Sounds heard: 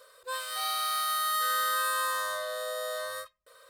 harmonica, musical instrument, music